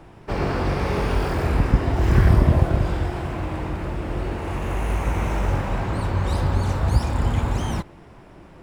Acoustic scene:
street